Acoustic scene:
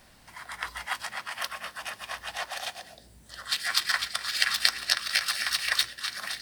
restroom